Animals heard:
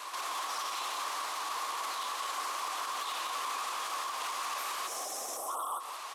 Red-eyed Vireo